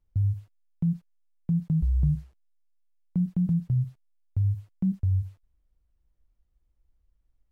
Bass Tontonn - 2 bar - 90 BPM (swing)
Another bass sample found on my repertory. Low freqeuncy, it may not be heard in some speakers.